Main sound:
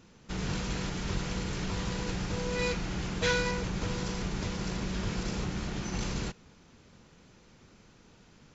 slide rail